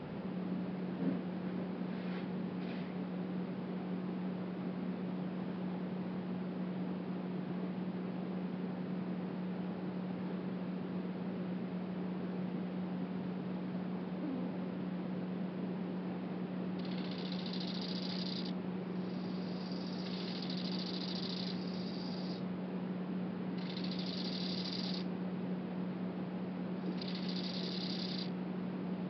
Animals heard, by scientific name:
Chorthippus eisentrauti